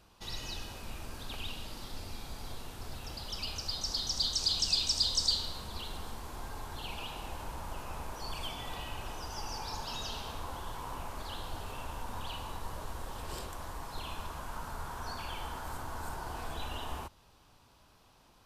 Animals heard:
Chestnut-sided Warbler, Ovenbird, Red-eyed Vireo, Wood Thrush